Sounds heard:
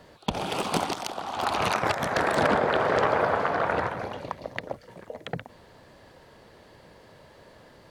fill (with liquid), liquid